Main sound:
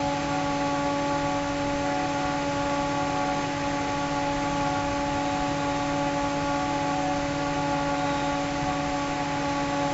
fan